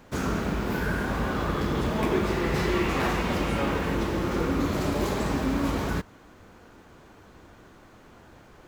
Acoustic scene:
crowded indoor